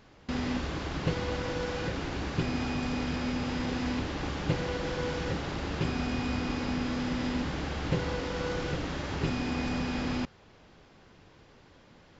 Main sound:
slide rail